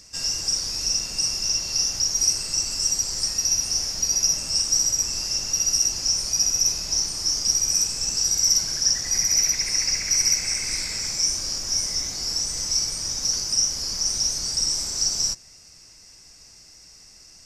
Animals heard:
Black-faced Antthrush, Plumbeous Antbird